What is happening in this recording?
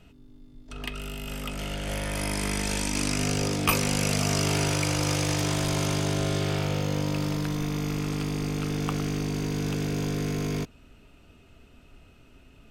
Espresso Coffee Machine